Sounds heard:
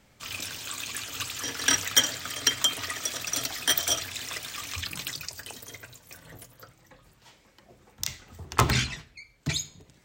cutlery dishes, running water, wardrobe drawer open close